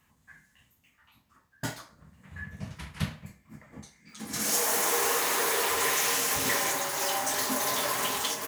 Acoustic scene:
restroom